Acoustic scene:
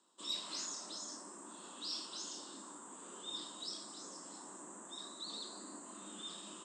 park